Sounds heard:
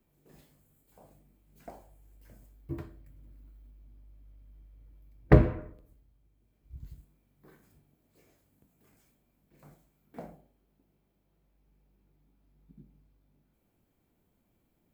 footsteps, wardrobe drawer open close